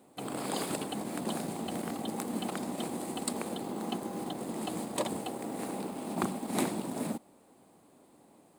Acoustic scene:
car